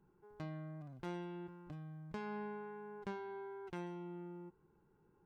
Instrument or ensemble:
acoustic guitar